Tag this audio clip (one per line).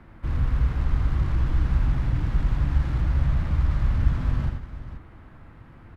binaural
city
city-park
midnight
park
soundscape
traffic
turia-garden
urban